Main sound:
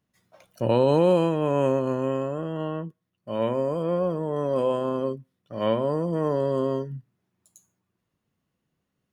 throat clearing